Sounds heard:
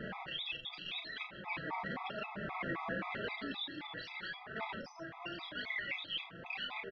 bird, wild animals, animal